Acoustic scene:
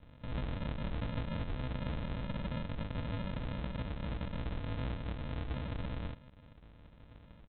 subway station